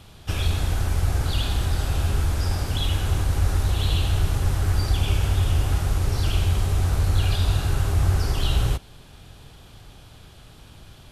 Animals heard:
Red-eyed Vireo